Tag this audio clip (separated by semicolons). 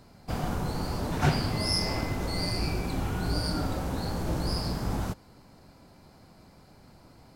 swallows; crows; soundscape; evening; domestic; people; children; noise; urban; home; peaceful